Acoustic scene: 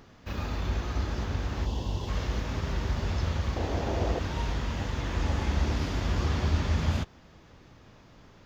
residential area